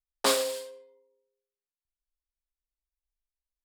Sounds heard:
snare drum, drum, percussion, musical instrument, music